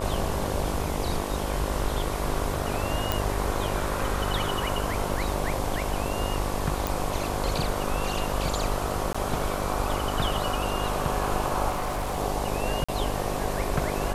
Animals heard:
Blue-naped Mousebird, Brubru, White-browed Sparrow-Weaver